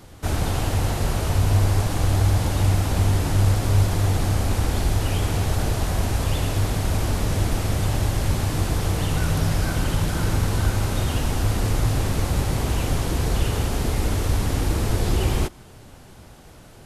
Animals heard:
American Crow, Red-eyed Vireo